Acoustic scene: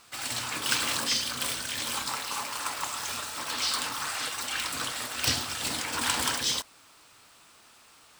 kitchen